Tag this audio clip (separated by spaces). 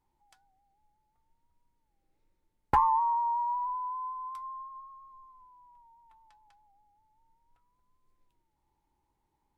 Saw Hand not-bowed slow-attack